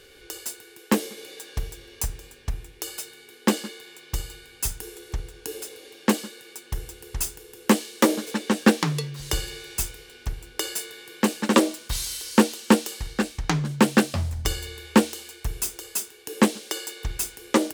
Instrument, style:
drum kit, rock